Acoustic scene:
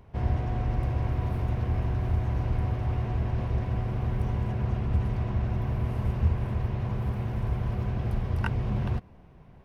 car